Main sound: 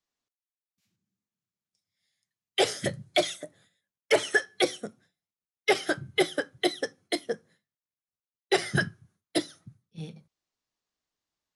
cough